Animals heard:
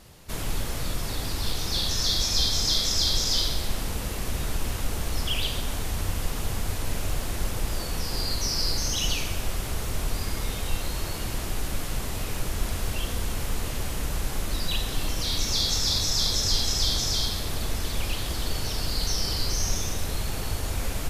Black-throated Blue Warbler, Eastern Wood pewee, Ovenbird, Red-eyed Vireo